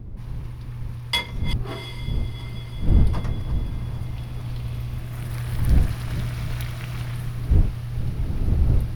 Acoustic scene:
kitchen